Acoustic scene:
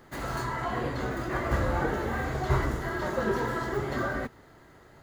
cafe